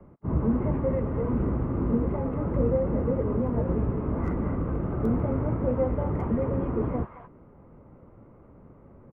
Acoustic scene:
subway